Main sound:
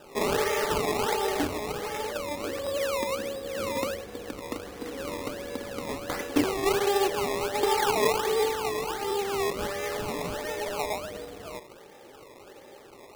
mosquito